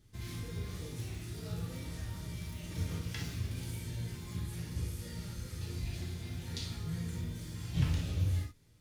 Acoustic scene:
cafe